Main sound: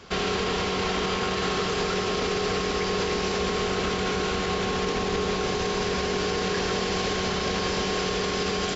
pump